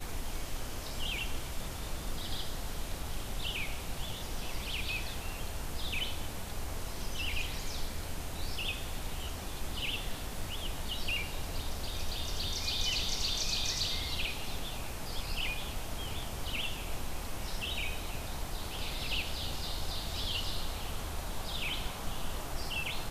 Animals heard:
Chestnut-sided Warbler, Ovenbird, Red-eyed Vireo, Rose-breasted Grosbeak, Scarlet Tanager